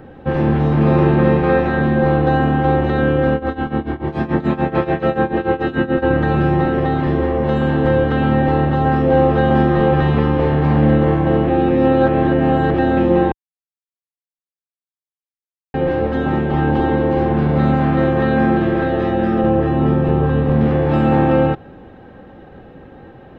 Electric mandocello drone in Dm
An electric mandocello drone in the key of G minor
Mandocello plays the chord of Dm
Performed on an Eastwood "Warren Ellis" series electric mandocello
Can be layered with the other drones in this pack for a piece of music in Gm
D-minor, drone, electric-mandocello, Key-of-G-minor, mandocello